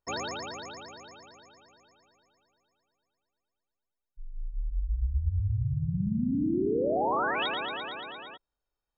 Sci Fi Wooshes ascending 01
4/5 - a retro sounding warp/woosh sci-fi sound effect with delay.